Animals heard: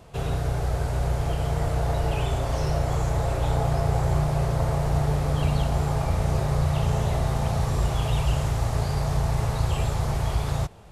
Gray Catbird, Red-eyed Vireo